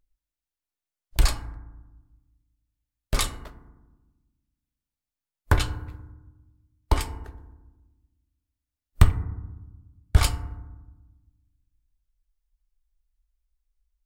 07 Football - Goalpost
Kicking the football into the goalpost.
CZ, Czech, Goalpost, Pansk, Kick, Sport, Panska, Football